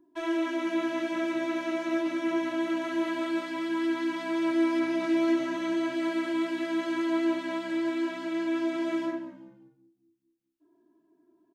One-shot from Versilian Studios Chamber Orchestra 2: Community Edition sampling project.
Instrument family: Strings
Instrument: Cello Section
Articulation: vibrato sustain
Note: E4
Midi note: 64
Midi velocity (center): 95
Microphone: 2x Rode NT1-A spaced pair, 1 Royer R-101.
Performer: Cristobal Cruz-Garcia, Addy Harris, Parker Ousley
cello, cello-section, e4, midi-note-64, midi-velocity-95, multisample, single-note, strings, vibrato-sustain, vsco-2